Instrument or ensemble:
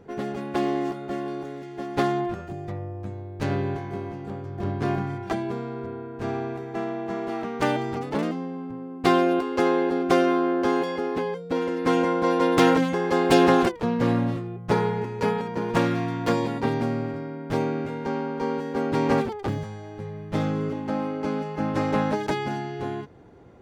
acoustic guitar